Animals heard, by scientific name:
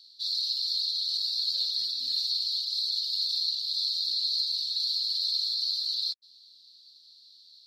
Cyclochila australasiae